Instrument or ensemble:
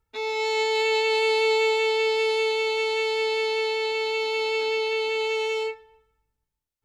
violin